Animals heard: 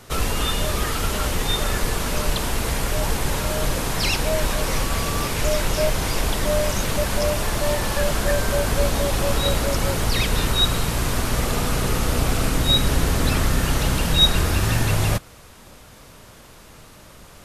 Emerald-spotted Wood-Dove, Pygmy Batis